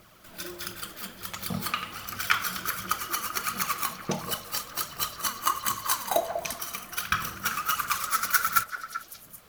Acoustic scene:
restroom